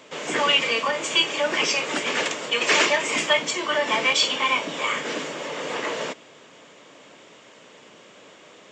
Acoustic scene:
subway